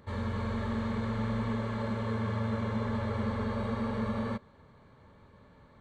The final boss of 2020.
Brand new content after years of not bringing brand new content! This one is entirely done on software.
Plugins used for creation:
NI Kontakt 5 with Stigma by Sampletraxx, Pain Piano by Silence+Other Sounds, Chillerscapes free library by Resomonics, NI Massive, etc.
Effects: iZotope mastering plugins, Berzerk Distortion, Defacer, Guitar Rig 5, Raum, Eventide Black Hole, XCTR, stock FL Studio Reverbs and EQ's, etc.